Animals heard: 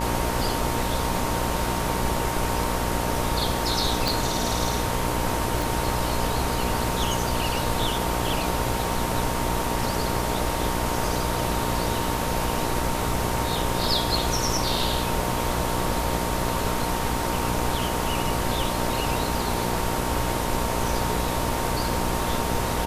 Dusky Flycatcher, Fox Sparrow, Western Tanager